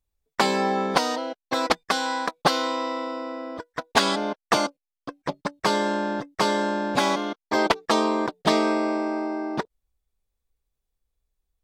Song1 GUITAR Do 4:4 80bpms
loop, blues, Chord, HearHear, rythm, bpm, 80, beat, Do, Guitar